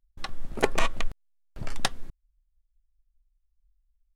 ksmarch-chairsqueak1
One of three chair squeak noises I recorded three years ago for a radio drama project. This one's probably best used for people sitting down.